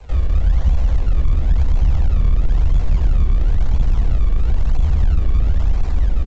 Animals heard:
American Woodcock, Gray Catbird